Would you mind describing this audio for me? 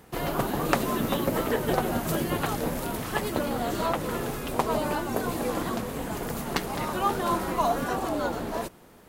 0177 Hongdae metro stairs
People in the stairs of the Hongdae metro station.
20120212